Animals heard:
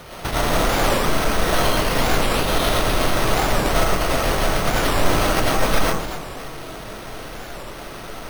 Mountain Chickadee, Red-breasted Nuthatch